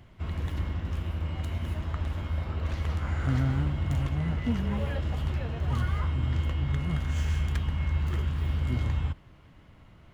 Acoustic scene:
park